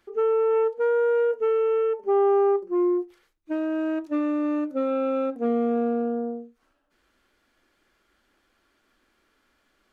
Sax Alto - A# Major
Part of the Good-sounds dataset of monophonic instrumental sounds.
instrument::sax_alto
note::A#
good-sounds-id::6853
mode::major
alto, good-sounds, AsharpMajor, sax, neumann-U87, scale